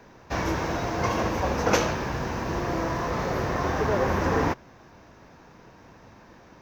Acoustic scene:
street